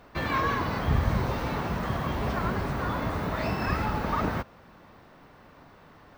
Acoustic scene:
residential area